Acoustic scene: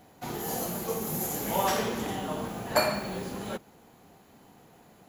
cafe